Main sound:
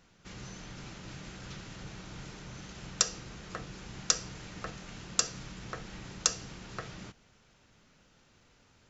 valve